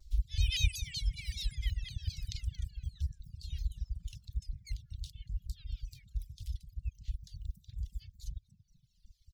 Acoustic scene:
residential area